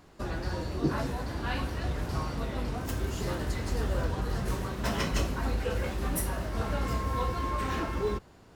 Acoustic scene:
cafe